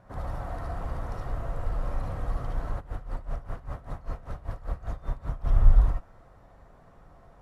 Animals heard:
American Robin, Black-capped Chickadee